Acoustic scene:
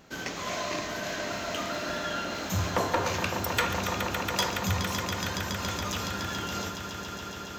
restaurant